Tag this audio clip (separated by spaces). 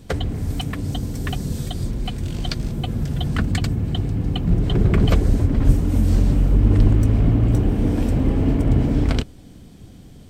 Auto Car Cars Door Driving Journey Vehicle